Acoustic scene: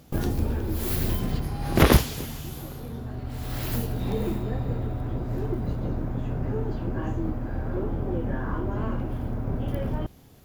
bus